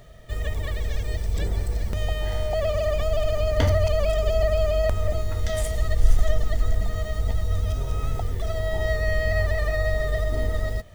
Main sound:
mosquito